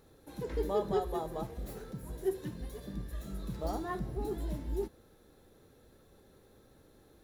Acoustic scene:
restaurant